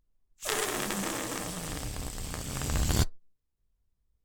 Balloon Deflate Short 2
Recorded as part of a collection of sounds created by manipulating a balloon.
Deflate, Flap, Balloon, Short, Fart